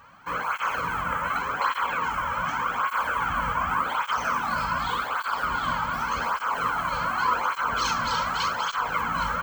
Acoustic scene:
park